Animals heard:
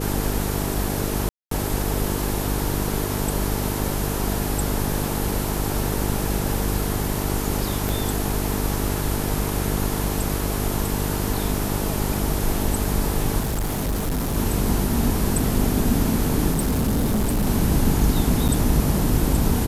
Mountain Chickadee, White-crowned Sparrow